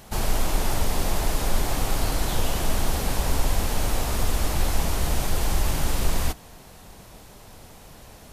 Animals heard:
Blue-headed Vireo